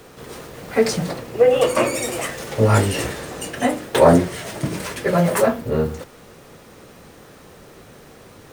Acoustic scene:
elevator